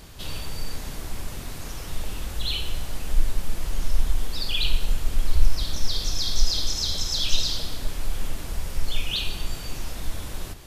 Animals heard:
Black-capped Chickadee, Black-throated Green Warbler, Ovenbird, Red-eyed Vireo